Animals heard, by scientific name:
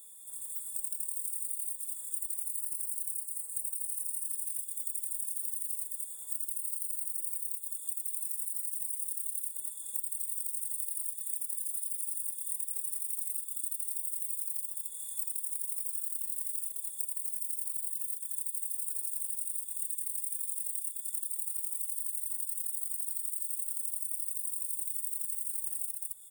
Oecanthus dulcisonans